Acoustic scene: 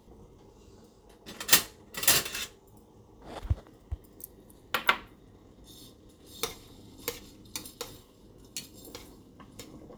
kitchen